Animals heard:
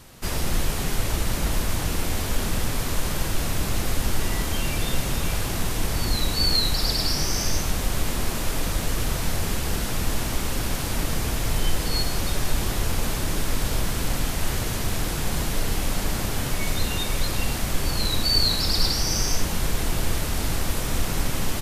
Black-throated Blue Warbler, Hermit Thrush